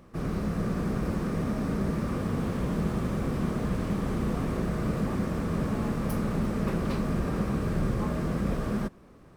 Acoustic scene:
subway